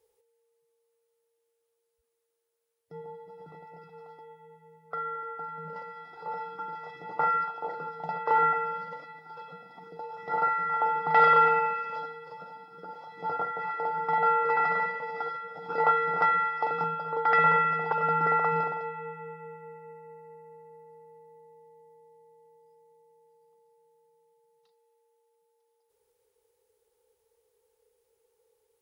singing bowl
A recording of a singin-bowl using a DIY piezzo mic.
bell, piezzo-mic